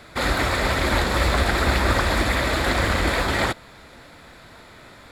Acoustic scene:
park